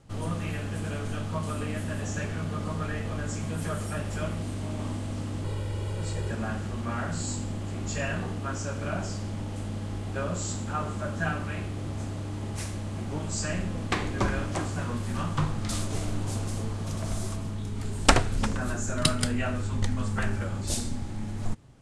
aseos sala juegos 1
Interior bathroom of a gameroom. Sounds flush and typical sounds of bets